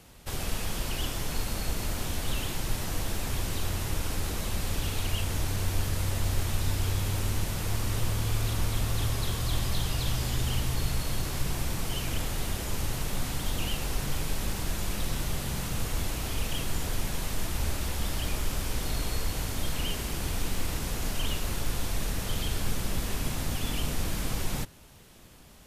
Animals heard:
Black-throated Green Warbler, Ovenbird, Red-eyed Vireo